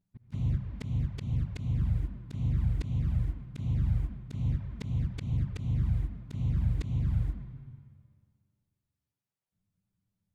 FORF Drum Main Theme Perkusja 01
drums, percussion, percussion-loop